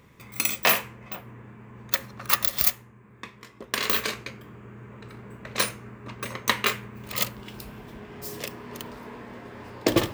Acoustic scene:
kitchen